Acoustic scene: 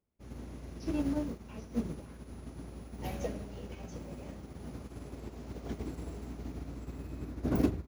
subway